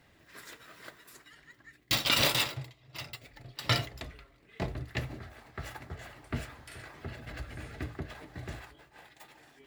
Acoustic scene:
kitchen